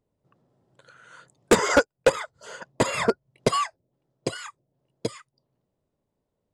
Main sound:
cough